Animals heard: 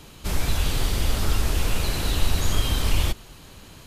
Blue Jay, Red-eyed Vireo, Tufted Titmouse, Winter Wren